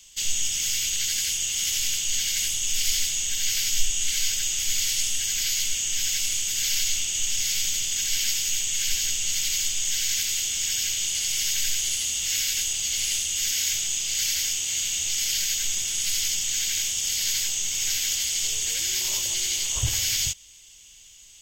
Forest at Night Ambience
A Tascam DR-40X was used. Enjoy!